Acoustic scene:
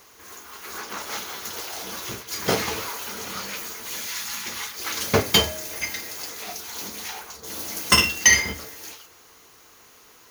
kitchen